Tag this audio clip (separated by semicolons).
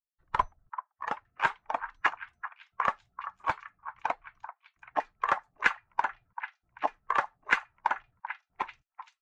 Bolt; Nagant; Action; Reload; Load; Mosin; Rifle